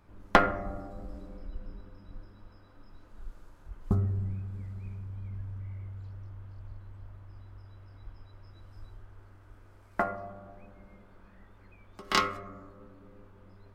03 metal kicks
me kicking in a huge metal structure up in a mountain + distant birds and ambiance.
snare, kick, metal